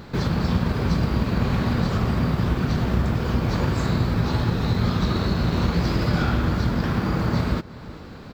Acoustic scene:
residential area